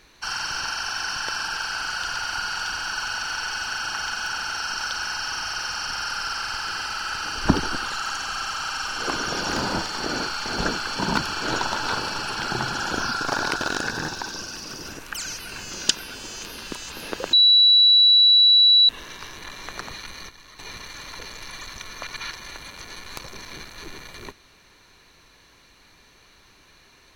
Earthenware vessel placed in a spring
An earthenware (ceramic) vessel submerged under water. The vase has been fitted with a contact microphone and the sound is produced by air escaping its pours as they are filled with water. The item is made from the clay sourced from the spring.